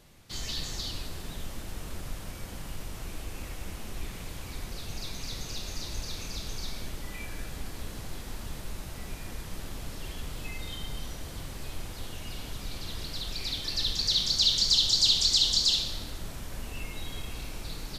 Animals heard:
American Robin, Ovenbird, Wood Thrush